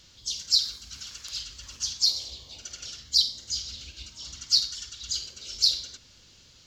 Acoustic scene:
park